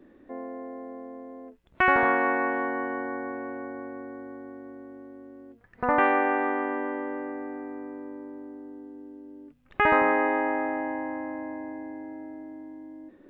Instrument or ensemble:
electric guitar